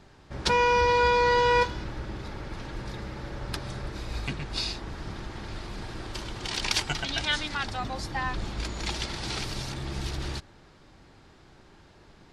After all that hatred and minority killing, it was time for an evil american cheeseburger and a drive by the last few protesters recorded on Olympus DS-40 without editing or processing. See if you can catch the punchline...
field-recording, protest